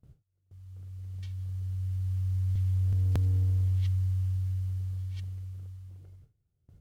I tried to create a perfect sweep, but it was harder than I expected. There is an annoying little damage in the middle. A good exercise for a sound nerd to repair.